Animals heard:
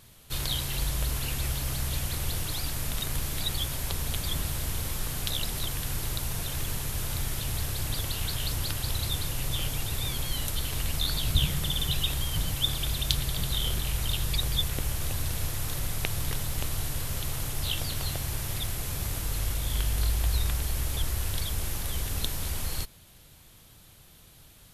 Eurasian Skylark, Hawaii Amakihi